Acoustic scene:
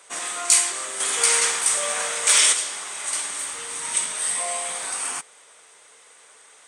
cafe